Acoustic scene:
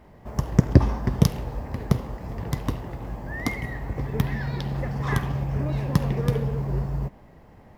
park